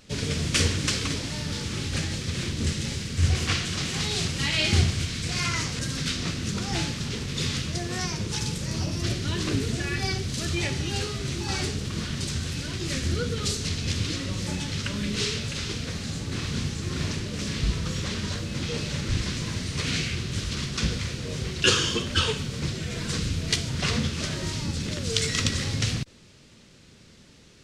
Supermarket-01 (stereo)
the sound of a supermarket
babel, checkout, supermarket, cashout, counter, indoor, stereo, voices, german